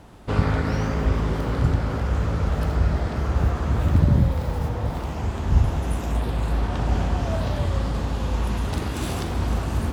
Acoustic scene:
residential area